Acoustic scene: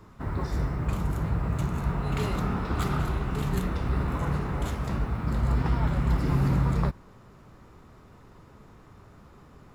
residential area